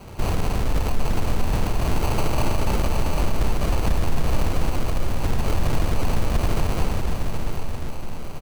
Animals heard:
Chestnut-sided Warbler, Pine Warbler, Tufted Titmouse, Wood Thrush